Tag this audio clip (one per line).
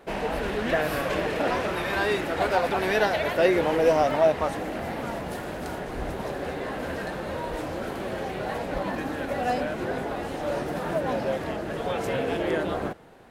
percussive
street
conversation
city
ambient
spanish
madrid
walking
voice